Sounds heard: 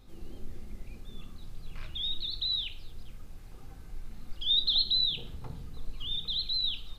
bird, wild animals, animal